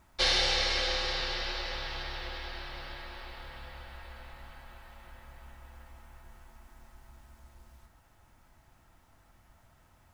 Zildjian K 17" Dark Crash Medium Thin Harder Hit